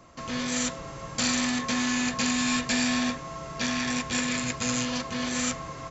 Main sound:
slide rail